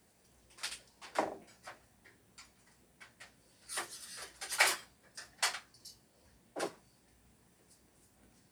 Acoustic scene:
kitchen